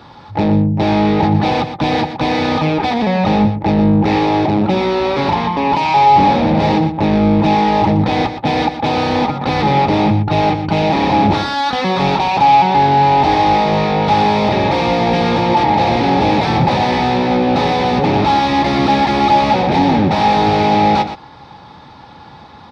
Is it D Sharp G Sharp or F Sharp
Electric guitar low distortion blues style based on D Sharp, G Sharp and F Sharp (you pick)
blues, electric, notes, sharp, guitar